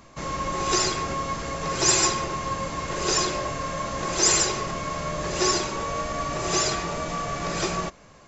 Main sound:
slide rail